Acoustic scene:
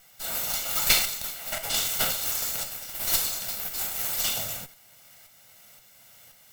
restroom